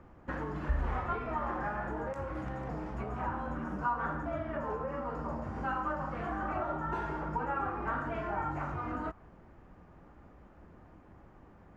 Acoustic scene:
cafe